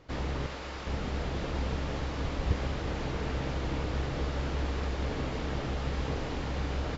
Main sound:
fan